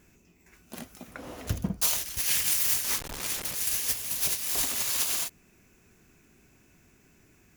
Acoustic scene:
kitchen